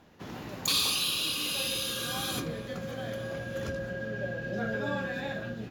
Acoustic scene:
subway station